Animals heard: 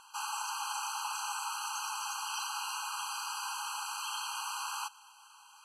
Blackburnian Warbler, Blue-headed Vireo, Brown Creeper